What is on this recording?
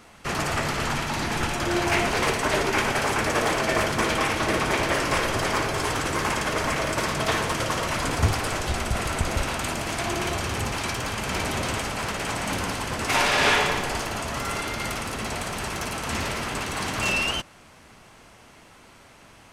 Recordings from "Prater" in vienna.
leisure-park, field-recording, vienna, prater, people